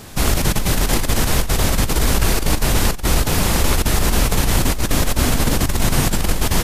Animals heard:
Blackburnian Warbler